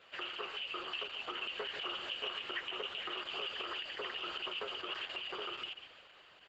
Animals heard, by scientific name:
Boana bischoffi, Boana faber, Elachistocleis bicolor, Physalaemus cuvieri, Scinax perereca, Sphaenorhynchus surdus